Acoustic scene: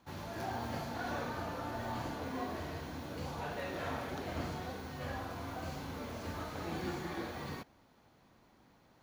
crowded indoor